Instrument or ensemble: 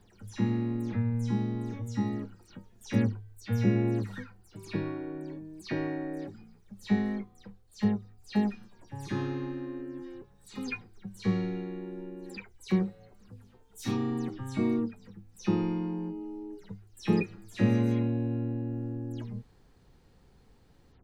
acoustic guitar